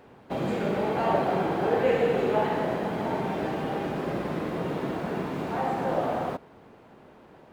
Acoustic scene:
subway station